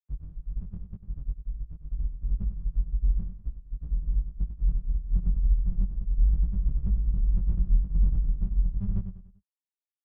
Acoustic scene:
park